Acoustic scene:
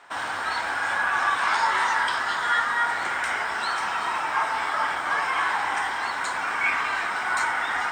residential area